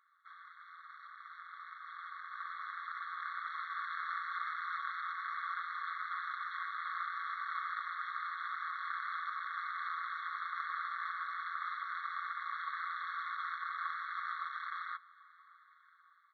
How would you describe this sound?
Roomtone ParkingGarage Enschede Airco Rear
Rear recording of surround room tone recording.
roomtone, sounddesign, surround